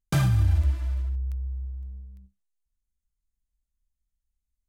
All the sounds of one of my tunes in one sound. I added a sub bass too.